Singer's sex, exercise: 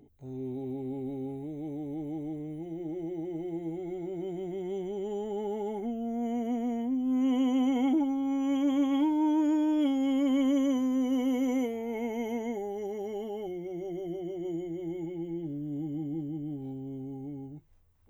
male, scales